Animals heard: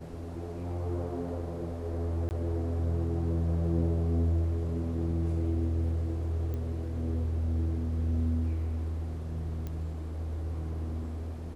Veery